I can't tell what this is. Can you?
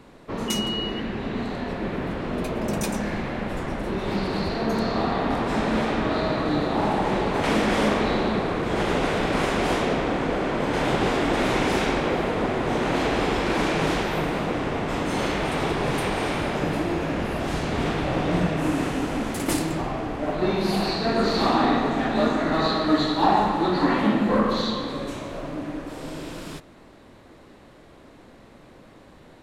Walking into Chambers Street Station as a Train Arrives (NYC Subway)
Walking into Chambers Street Station as a train arrives (possibly a 3-train). NYC Subway.
*If an MTA announcement is included in this recording, rights to use the announcement portion of this audio may need to be obtained from the MTA and clearance from the individual making the announcement.
mta, new-york, station